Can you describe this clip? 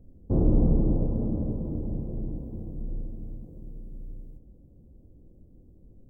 Horror Evil Round the Corner
Your audience will jump on the chair when they see your evil villain appear with this sound!
This sound was generated with Audacity.
08/02/2015, London